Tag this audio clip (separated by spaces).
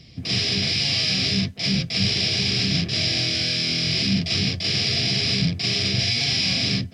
190 bpm groove guitar hardcore heavy loops metal rock rythem rythum thrash